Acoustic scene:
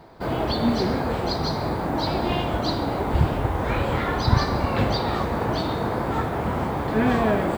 park